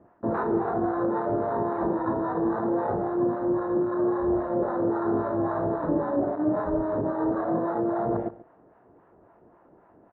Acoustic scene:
cafe